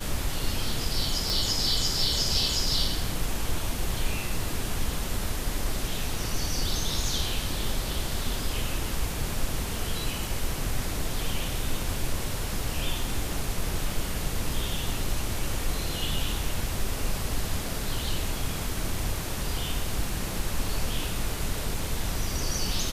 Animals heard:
Chestnut-sided Warbler, Ovenbird, Red-eyed Vireo